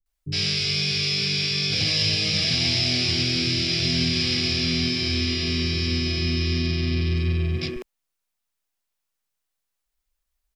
2 guitar hold loop1
190, bpm, groove, guitar, hardcore, heavy, loops, metal, rock, rythem, rythum, thrash